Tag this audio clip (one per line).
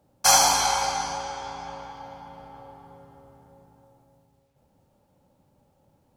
metal
octagon
heavy
drum
kit
signature